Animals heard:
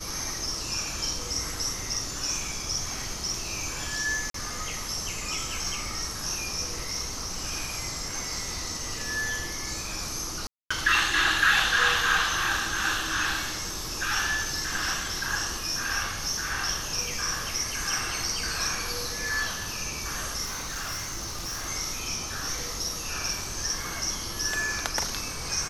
Chestnut-winged Foliage-gleaner, Cinereous Tinamou, Gray-fronted Dove, Hauxwell's Thrush, Mealy Parrot, Undulated Tinamou, White-winged Becard, unidentified bird